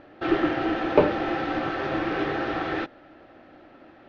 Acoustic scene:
restroom